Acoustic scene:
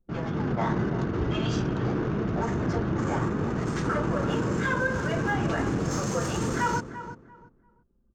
subway